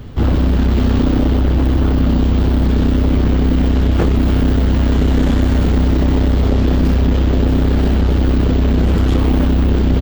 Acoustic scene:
bus